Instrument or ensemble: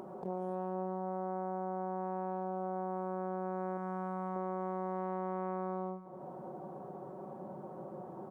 trombone